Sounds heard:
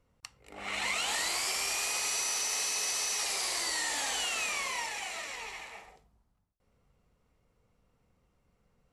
engine